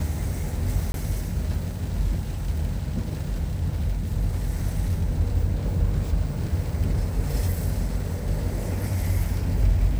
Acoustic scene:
car